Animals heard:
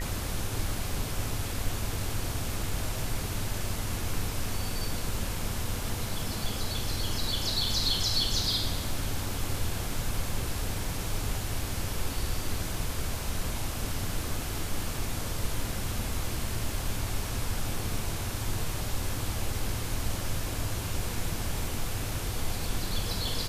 Black-throated Green Warbler, Ovenbird